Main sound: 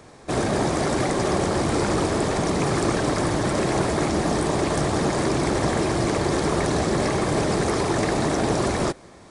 stream or river